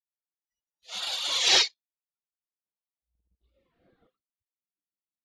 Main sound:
sniff